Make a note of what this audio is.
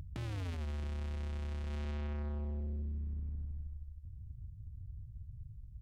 Jungle Bass Hit D1
Jungle Bass [Instrument]
Instrument, Jungle